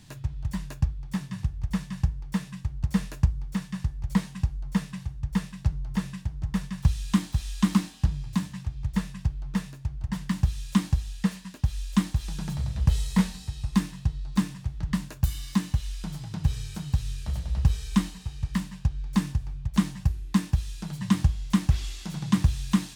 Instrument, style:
drum kit, rock